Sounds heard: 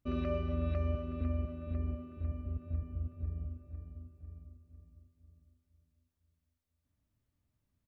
guitar, plucked string instrument, musical instrument, music